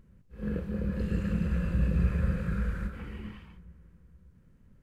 Gruñido de Rata-Humano (Monster/Mutant). Zhile Videogame.